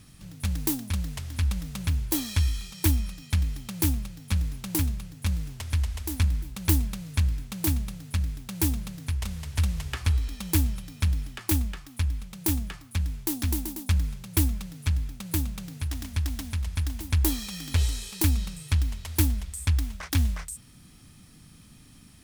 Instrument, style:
drum kit, rock